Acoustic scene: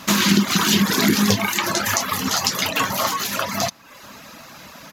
restroom